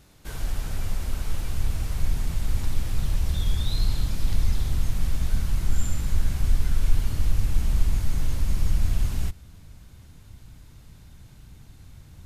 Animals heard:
American Crow, Brown Creeper, Eastern Wood pewee, Ovenbird, Unknown